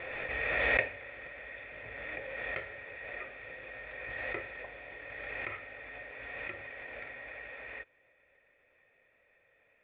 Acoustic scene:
kitchen